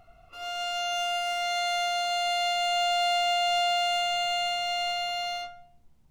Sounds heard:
bowed string instrument, musical instrument, music